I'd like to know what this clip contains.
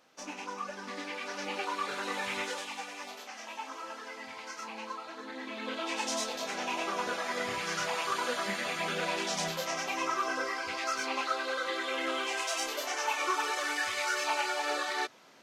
This riff was highly influenced by the Trance_coder_6 and Trance_coder_7 files uploaded by Zin. I like the sound and feeling in his files so i elaborated a little and came up with this pad and arp. enjoy.
150-bpm, progression, pad, trance, techno, synth, sequence, phase, drum, bassline, beat, distorted, hard, melody, drumloop, bass, flange